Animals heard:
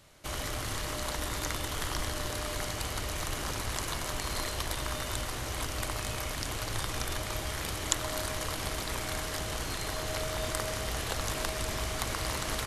Black-capped Chickadee